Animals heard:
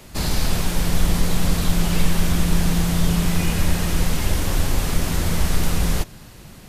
Chestnut-sided Warbler